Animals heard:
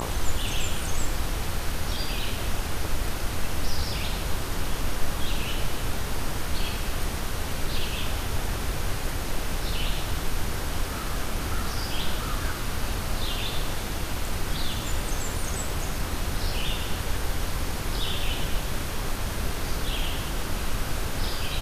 Blackburnian Warbler, Red-eyed Vireo